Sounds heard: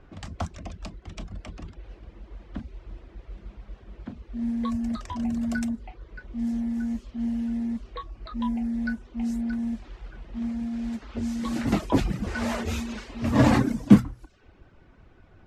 keyboard typing, phone ringing, wardrobe drawer open close